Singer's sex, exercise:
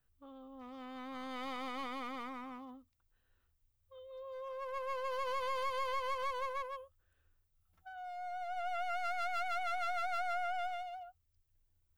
female, long tones